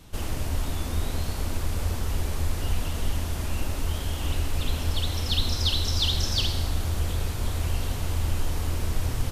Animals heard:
Eastern Wood pewee, Ovenbird, Scarlet Tanager